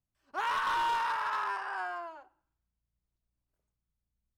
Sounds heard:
screaming, human voice